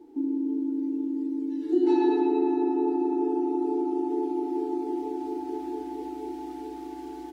Ukulele played into a gong-microphone made with piezo transducers. No FX used. Incidentally, these are the chords to "Country Roads" by John Denver.
ambient, gong, plate, resonance, ukulele